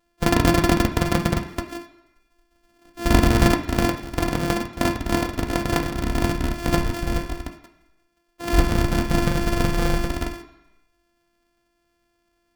Dragon Long 1/14
Fits any thing with dragons and dinosaurs
Dinosaurier, Dragon, Monster, Speak, breathing, dinosaur